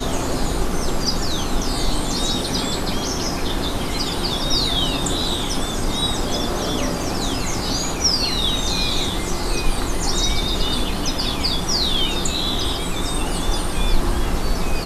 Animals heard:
Rufous-collared Sparrow, Yellow-backed Oriole